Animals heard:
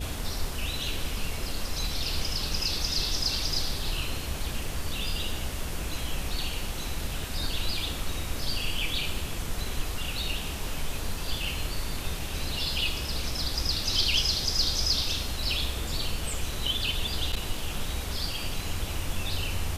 Eastern Wood pewee, Ovenbird, Red-eyed Vireo